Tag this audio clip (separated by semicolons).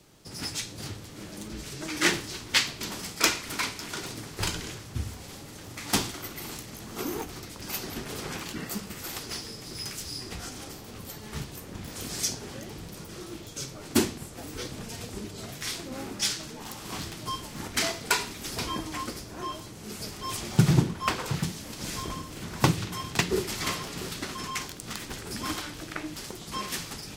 aldi; beep; berlin; buying; cashier; field-recording; foodstuffs; groceries; people; shopping; store; supermarket; talking; trolley; voices